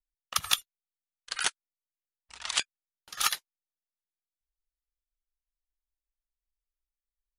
awp reload sound 2
Version 2 of the Awp sniper reload sound
AWP, L96, Reload